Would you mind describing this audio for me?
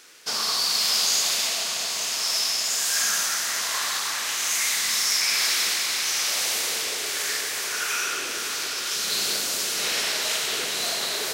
This sample is part of the "Space Drone 1" sample pack. 5 minutes of pure ambient space drone. Busy space lake.